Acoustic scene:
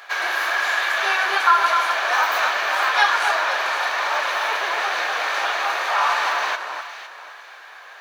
subway